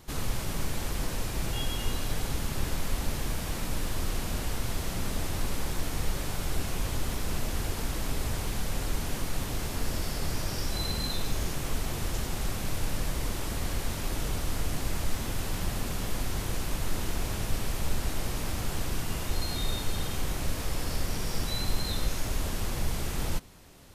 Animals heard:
Black-throated Green Warbler, Hermit Thrush